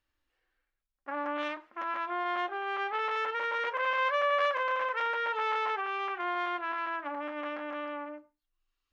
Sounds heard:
trumpet, brass instrument, musical instrument, music